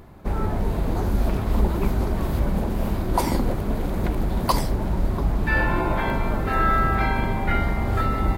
maastricht vrijthof noisy
Variation 2) Walking through the city of Maastricht. This was outside of the center, so it's not that crowded, you can even hear some birds. Still there's a bit of traffic driving around.
Recorded with Edirol R-1 & Sennheiser ME66.